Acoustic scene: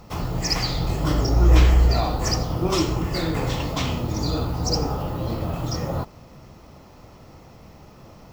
residential area